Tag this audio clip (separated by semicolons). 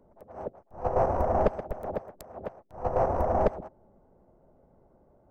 120bpm; electro; electronic; industrial; loop; rhythmic